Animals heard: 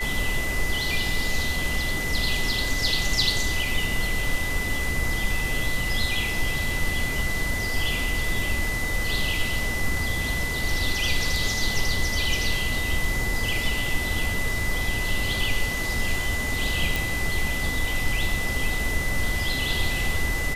Black-throated Blue Warbler, Chestnut-sided Warbler, Ovenbird, Red-eyed Vireo